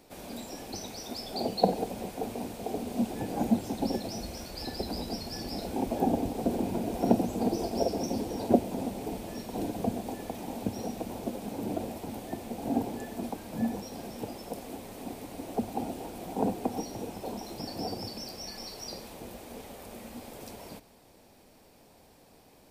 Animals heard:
Brown Woodland-Warbler, Cinnamon-chested Bee-eater